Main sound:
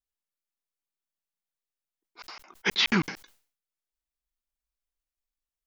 sneeze